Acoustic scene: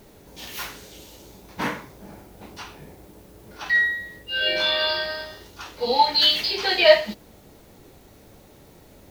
kitchen